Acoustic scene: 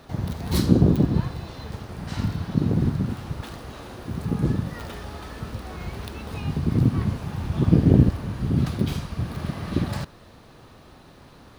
residential area